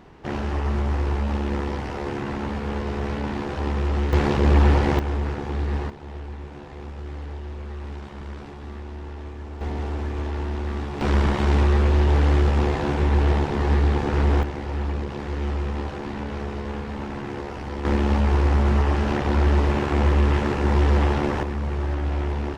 Double Prop plane
Double propeller airplane flying through the air. Can be looped.
Aircraft, Airplane, Bomber, Double, Engine, Engines, Flying, Game, Loop, Plane, Prop, SFX